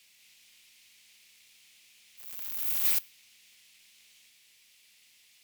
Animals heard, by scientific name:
Poecilimon artedentatus